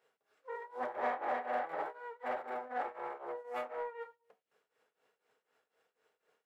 wooden.chair.01
that awful sound made when you dragg a wooden chair. RodeNT4>Felmicbooster>iRiver-H120(Rockbox)/el sonido horrible de una silla de madera cuando se arrastra por el suelo
wood, dragging, household, chair